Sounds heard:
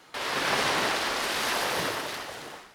ocean, water